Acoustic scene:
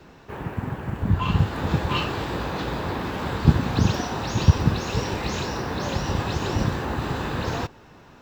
park